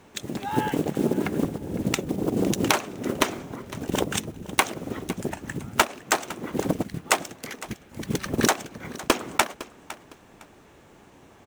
Windy Desert Gun Battle
Soldiers shooting at targets in the sand.